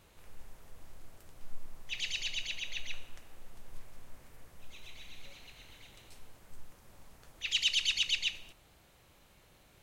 American Robin (Turdus migratorius) alarm call.